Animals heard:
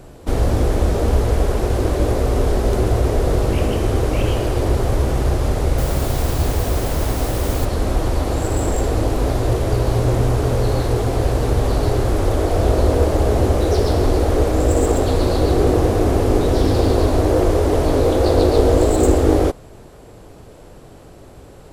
American Goldfinch, Cedar Waxwing, Great Crested Flycatcher